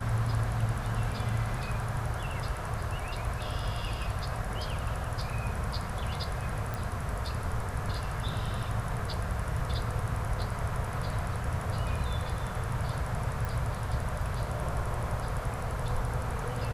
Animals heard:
American Robin, Red-winged Blackbird, Wood Thrush